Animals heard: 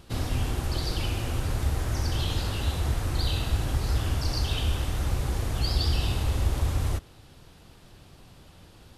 Red-eyed Vireo